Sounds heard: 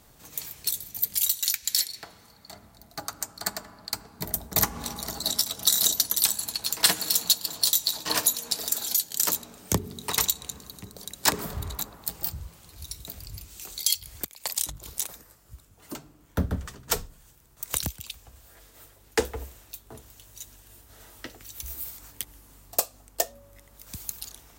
door open close, footsteps, keychain, light switch